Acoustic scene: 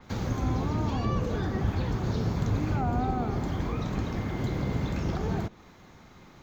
park